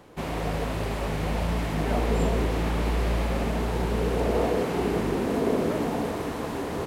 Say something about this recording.
170717 Stockholm Aspuddsparken F
A small neighborhood park in the Aspudden district of Stockholm/Sweden. It is evening, and the park is almost deserted save som children playing in some 200 m distance. Some minimal car and pedestrian traffic can be heard around, in front of a backdrop of birds, trees and distant city noises.
Recorded with a Zoom H2N. These are the FRONT channels of a 4ch surround recording. Mics set to 90° dispersion.
ambience, children, city, Europe, field-recording, park, peaceful, Stockholm, street, surround, Sweden, urban